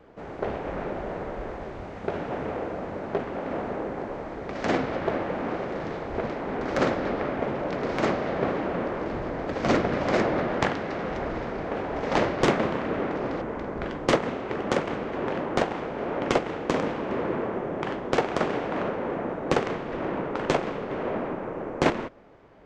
Shanghai Fireworks
Fireworks recorded at ear-level from the 25th floor of a high-rise building during the week long barrage of the Chinese New Year Holiday. Shanghai, China
bang, barrage, celebration, China, Chinese, crack, explode, explosion, festival, fire, firework, fireworks, holiday, loud, new-year, rocket, Shanghai, sparks, Spring-Festival